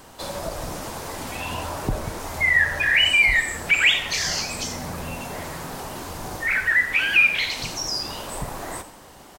Birds Tree Forest Mastered Natural
Recorded Zoom H1N with Rode mic
Edited: Adobe + FXs + Mastered